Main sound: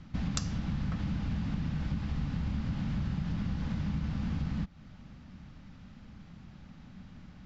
valve